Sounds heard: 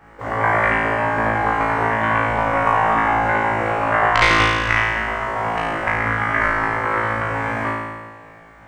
boiling, liquid